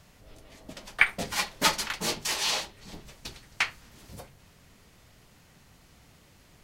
the sound of a rock/stone being thrown in a london house (in the garden I presume - can't quite remember)